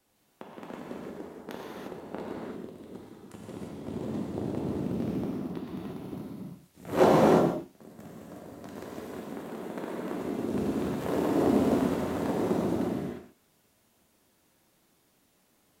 A cat scratching a scratching post